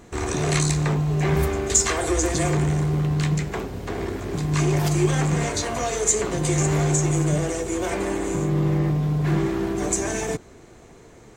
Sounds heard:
phone ringing